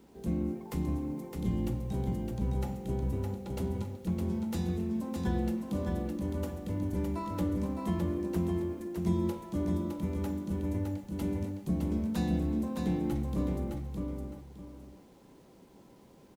Relaxing Music
Genre: Jazz?
Track: 62/100